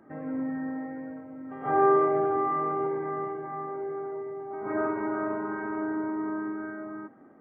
A simple 4 note bridge or loop in a minor mode, performed on the "ghost piano" - distant-sounding with lots of reverb but highly compressed to give it presence. Instrumentation, composition, and effects in FL Studio 7.